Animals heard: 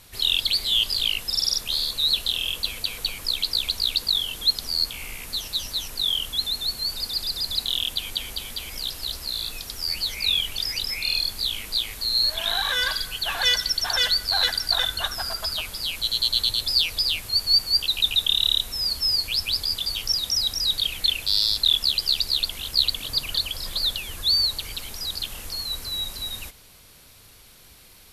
Erckel's Francolin, Eurasian Skylark